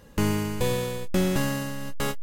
feeling strong
game, hero, optimistic, strong